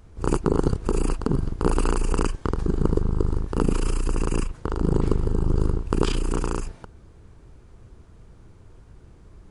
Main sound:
cat meow